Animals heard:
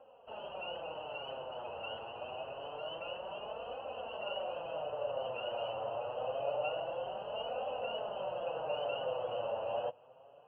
Northern Cardinal